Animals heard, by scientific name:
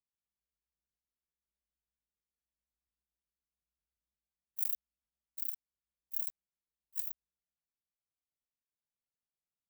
Rhacocleis poneli